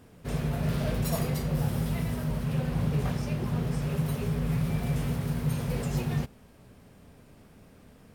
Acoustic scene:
restaurant